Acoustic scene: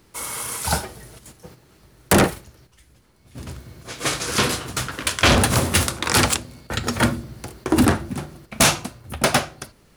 kitchen